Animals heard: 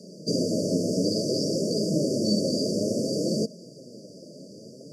American Goldfinch